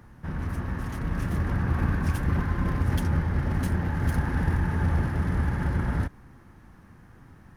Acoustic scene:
car